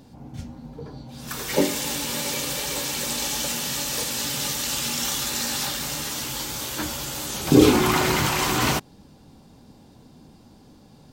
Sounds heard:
footsteps, running water, toilet flushing